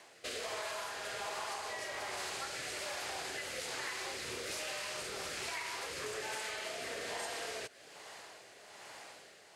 indoor recording of an airport-hall in Bangkok, Thailand
people, announcements, thailand, ambience